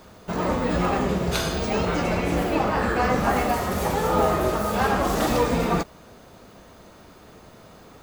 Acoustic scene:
crowded indoor